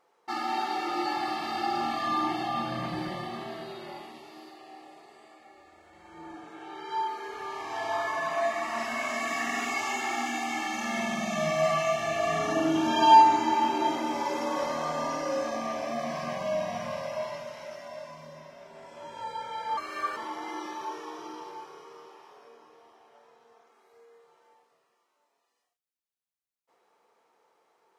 08 chant bunker FINAL (06+07 combo)
Creepy sound design, crazy choirs. seventh step of processing of the bunker singing sample in Ableton. Recorded simultaneously the two previous sample.
abstract, ambiance, effect, freaky, future, fx, High-pitched, horror, reverb, sci-fi, sfx, sound-design, sounddesign, soundeffect, strange, weird